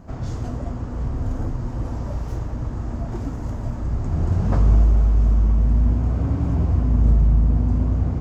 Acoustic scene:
bus